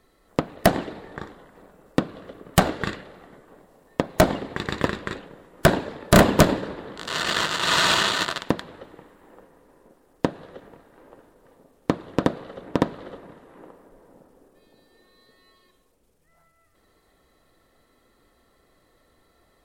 Recorded by my MP3 player. Rockets were launched from the edge of the street approx from 100 meters away.